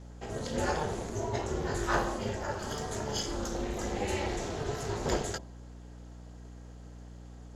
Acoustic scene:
restaurant